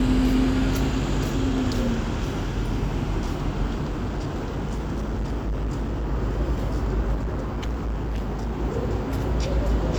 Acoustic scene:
street